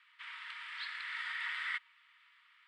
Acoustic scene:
residential area